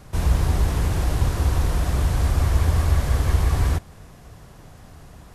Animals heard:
unidentified bird